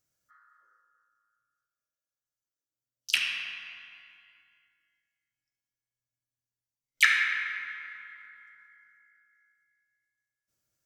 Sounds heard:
raindrop, drip, rain, water, liquid